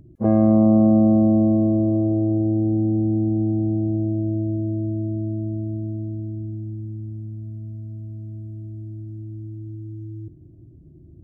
Recording of an open A-string of a Fender Stratocaster. Processed to remove noise.
a-string, clean, electric-guitar, fender-stratocaster, guitar